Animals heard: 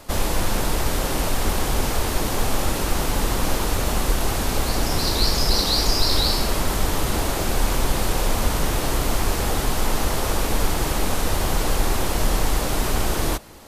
Common Yellowthroat